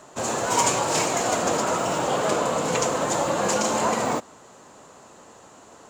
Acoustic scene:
cafe